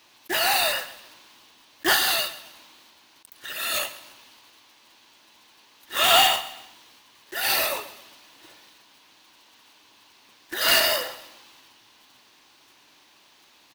female sharp inhale sounds
Some female inhales recorded for the moment of drowning and getting out of water
breath, breathing, drowning, gasp, horror, inhale